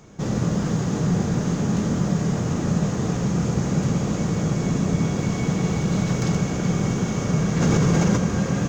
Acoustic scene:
subway